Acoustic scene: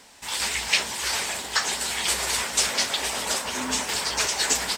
restroom